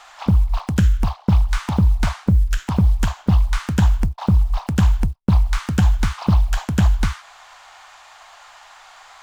A noisy techno loop with claps and finger snaps and funky kicks added.